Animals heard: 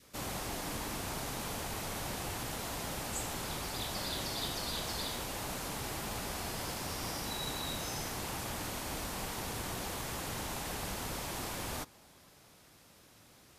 Black-throated Green Warbler, Ovenbird, Unknown